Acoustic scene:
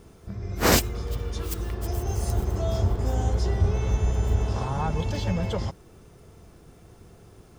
car